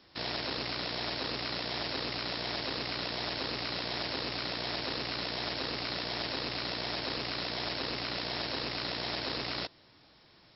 Static noise sound effect.
Noise, Sizzle